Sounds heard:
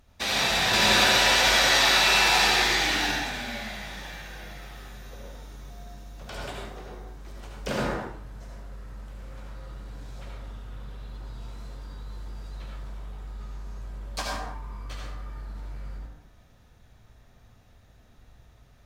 vacuum cleaner, window open close